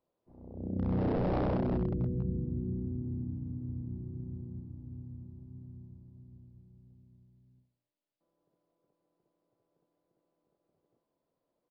Low spacey sound
Short bass ethereal noise from an FM synth
bass, film, low, rumble, space, synth, videogame